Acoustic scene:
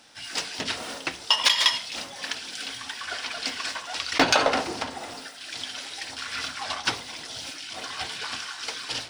kitchen